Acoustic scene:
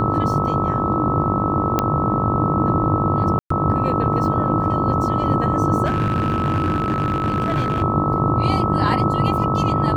car